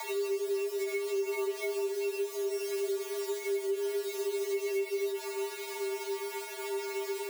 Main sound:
mosquito